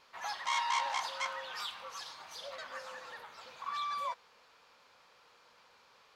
Crane calls recorded at Canada de los Pajaros, a bird sanctuary near Puebla del Rio, S Spain. Common Sparrow chirps and Collared Dove cooing in background. Sennheiser ME66+MKH 30 into Shure FP24, recorded in Edirol R09 and decoded M/S stereo with Voxengo VST free plugin.
field-recording, nature, south-spain